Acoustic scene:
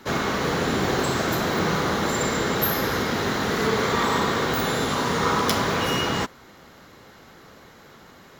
subway station